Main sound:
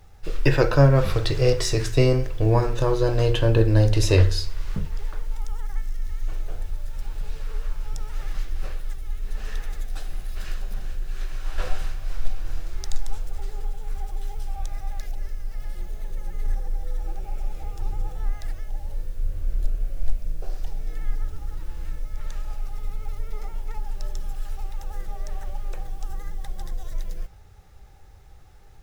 mosquito